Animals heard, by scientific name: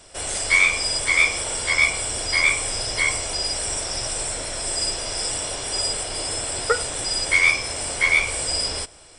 Boana albomarginata, Boana faber